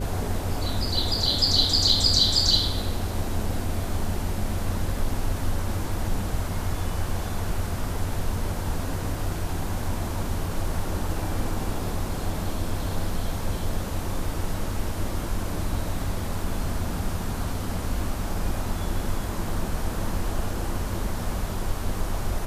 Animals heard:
Hermit Thrush, Ovenbird